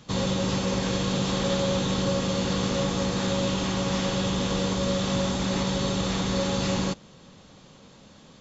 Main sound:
pump